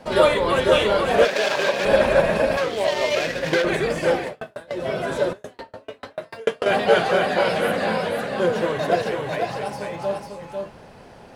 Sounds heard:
laughter, human voice